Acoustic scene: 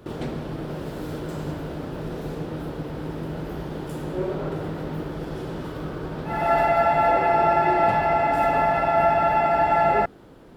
subway station